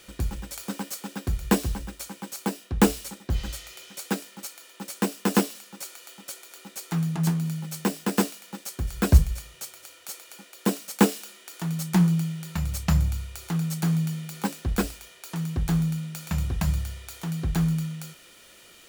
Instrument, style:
drum kit, jazz